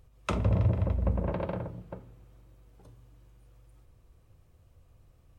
Heavy Door Squeaking
creak, door, heavy, hinge, open, squeak, squeaky, wood, wooden